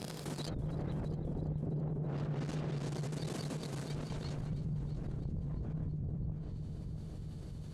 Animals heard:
Hawaii Amakihi